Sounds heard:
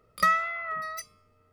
harp, musical instrument, music